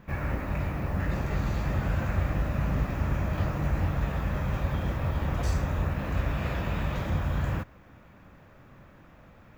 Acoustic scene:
residential area